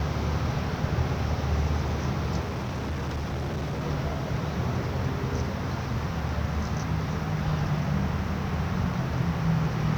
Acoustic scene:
residential area